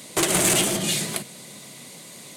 Metal Grind
A small section of audio recorded as part of a short film. It is actually a bunch of books being dragged out of a locker. the mic was situated inside the locker behind the books.
Grind, books, metallic, crush, cut, grunge, locker, slide, crunchy, squeak, drag